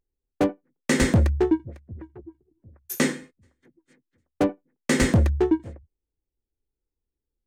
Massive Loop -43
An weird experimental loop with a minimal touch created with Massive within Reaktor from Native Instruments. Mastered with several plugins within Wavelab.
120bpm, drumloop, experimental, loop, minimal